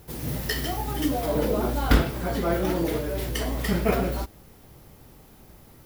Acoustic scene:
crowded indoor